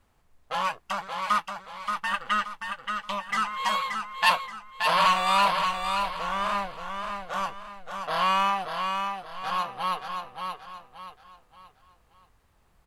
Goose, Korea, Sound
Goose, Korea